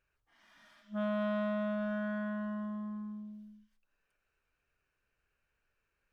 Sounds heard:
wind instrument and woodwind instrument, musical instrument, music